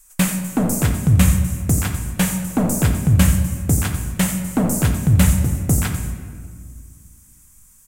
distorted drum loop made using 909 samples including handclap and tom in Linplug RMIV. distorted whilst lying on a bed in a hotel in France. romance in a rhythm. feel my heart beating 2004
loops, 120, breakbeats, drum-loops, drums, bpm